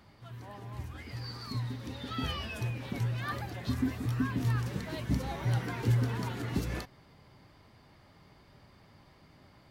Independence Day Drum Circle
Field recording of drum circle Greenbelt MD by the lake on Independence Day 2014 while waiting for fireworks to start. Recording begins with sound of crowd then drums get louder as circle is approached and then recedes to crowd noise as I walk away. Recorded with Hi Q Recorder app on Moto X.
drum-circle, rhythm